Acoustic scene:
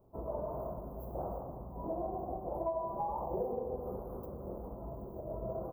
elevator